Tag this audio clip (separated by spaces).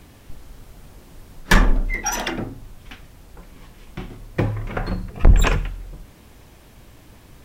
Chimney Door House